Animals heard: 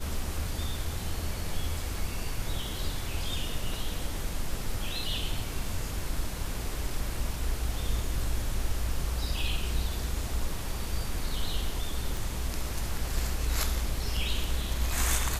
Black-throated Green Warbler, Red-eyed Vireo